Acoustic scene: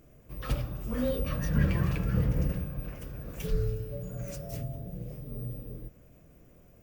elevator